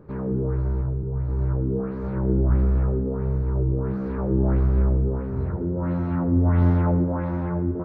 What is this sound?
background loop
background, loop, space